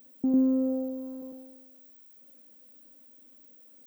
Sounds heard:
piano, keyboard (musical), musical instrument, music